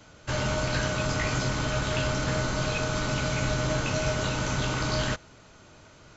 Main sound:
pump